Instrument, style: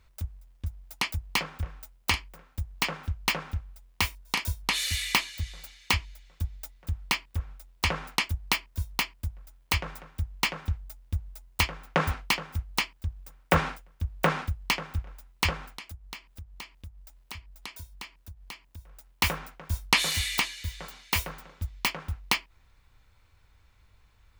drum kit, reggae